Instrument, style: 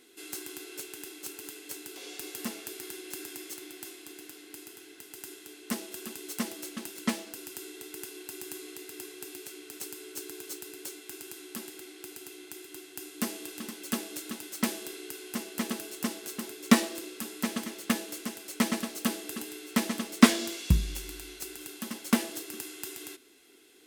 drum kit, jazz